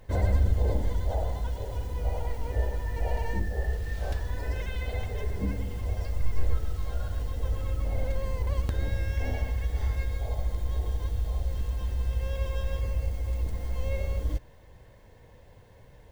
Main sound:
mosquito